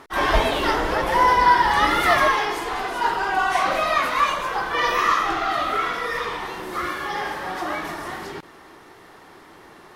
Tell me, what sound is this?
A Limassol school while break.
Kids playing, shouting, laughing
children, school, shouting